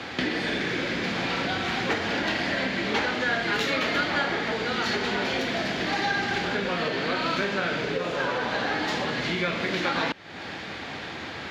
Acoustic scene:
cafe